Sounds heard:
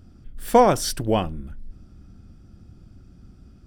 male speech and man speaking, speech, human voice